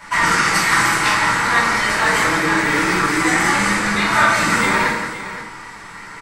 Horrible idea, put DS-40 in cart and let the vibrations distort and create a pseudo earthquake (sans people screaming and shit breaking). I rolled the bass off a bit, roll it back yourself.
christmas, field-recording, rumble, shopping